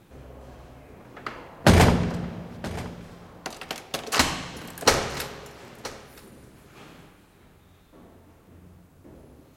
Prison cell door open and close // Vankikopin ovi auki ja kiinni
Prison cell door open and close, fading footsteps in the corridor.
Vankikopin ovi auki ja kiinni, etääntyvät askeleet käytävässä.
Paikka/Place: Suomi / Finland / Helsinki, keskusvankila / Central prison
Aika/Date: 23.08.1978
Kiinni, Yleisradio, Field-Recording, Door, Lock, Vankila, Yle, Open, Selli, Auki, Ovi, Finnish-Broadcasting-Company, Cell, Finland, Jail, Close, Prison